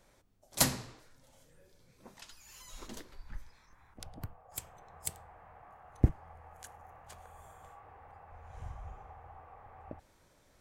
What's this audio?
smoking break winter
This sound is created with two sounds that I recorded at the university. First, the sound of the huge door to out, then the lighter (which helps to feel the cold around) and the sound of someone smoking a cigarette.
First of all, I cut the two fragment,from two different track, that I wanted for my mix. After, I first worked on the door sound. After I reduced noises, because all seemed better after noises reduced ! I made the same thing for the other sound, the lighter and smoker one.
Then I ad the last one at the end of the first one, mix a little bit to make the two sounds seemed natural together.After, I normalized the track.
At the end, I saved and export my track !
flame, lighter, cigarettes, smoke, cold, cigarette